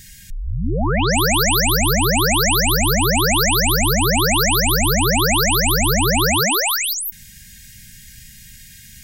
I have finally started building a saucer-shaped UFO. Unlike other designers, I've build the sound it should make first, using harmonics derived from the Mayan calender and the distances between the pyramids and the Angkor temples (well, I've still got to work out the mathematics, but I'm sure I'll find a way to make it all match). Anyway, listening to these sounds for too long will get you abducted by aliens in the near future. Or you'll wake up in the middle of the night, running circles in the corn or doing weird things to cattle. This is the sound of my UFO directing gravity waves upwards, so it's going DOWN.
alien, flying-saucer, eerie, abduction, aliens, mind-control, eery, conspiracy, ufo